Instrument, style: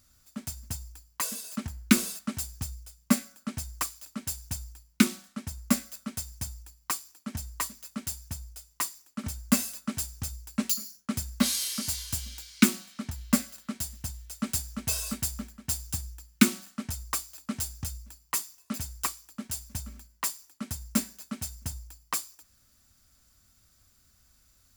drum kit, middleeastern